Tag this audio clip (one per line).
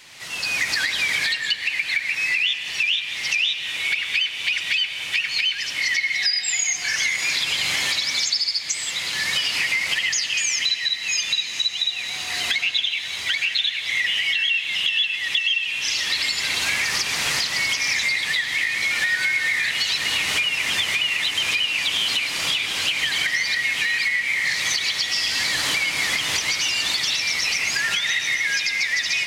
dawn
owl